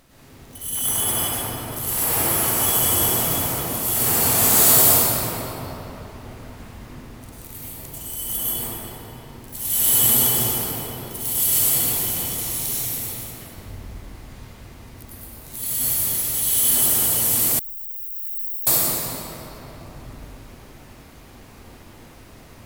Pouring rice on a clay pot
Pouring heaps of rice on a ceramic pot.
adpp, bottle, ceramic, clay, cup, pottery, pour, rice, sand